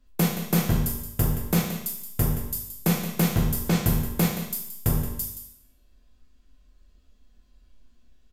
Hip-hop
Rap beat with kicks, hi hats and snares.
rap, decent, kick, drum, music, beat, Hip-Hop